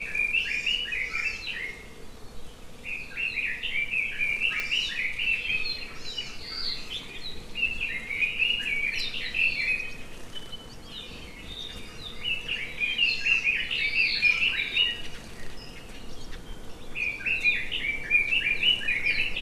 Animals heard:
Apapane, Hawaii Amakihi, Red-billed Leiothrix